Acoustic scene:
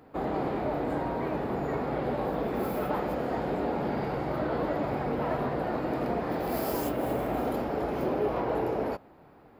crowded indoor